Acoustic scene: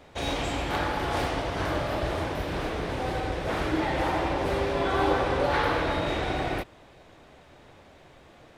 subway station